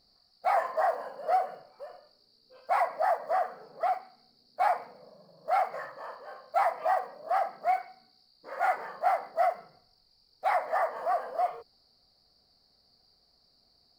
Atmosphere with crickets and dogs at night (rural land)
Atmosphere with crickets and dogs at night. Rural land, without any machine sounds. Mono sound, registered with microphone Sennheiser ME66 on boompole and recorder Tascam HD-P2. Brazil, october, 2013.
ambiance, ambience, ambient, atmos, atmosphere, background, brazil, cinema, cricket, dog, field, film, land, mono, night, recording, rural